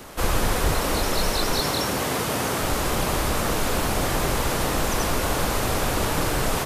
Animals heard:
MacGillivray's Warbler